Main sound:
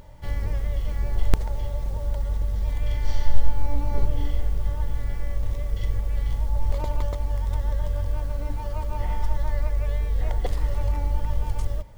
mosquito